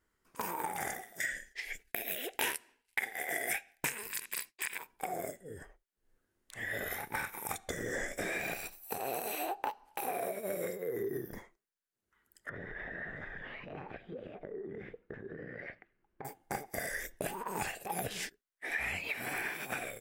Zombie noises made without post processing. Multiple variations available.